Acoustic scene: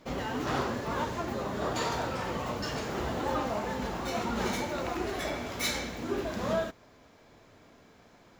crowded indoor